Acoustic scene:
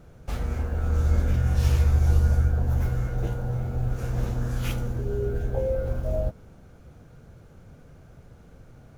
elevator